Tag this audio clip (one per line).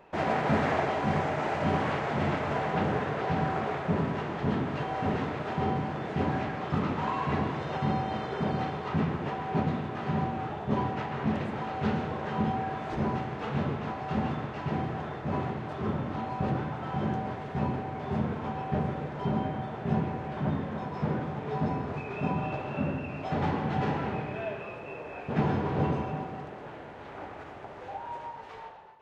drum
drumming
fieldrecording
manifa
manifestation
march
poland
pozna
street